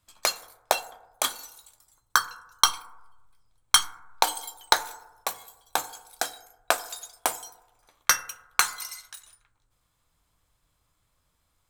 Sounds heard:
shatter, hammer, glass, tools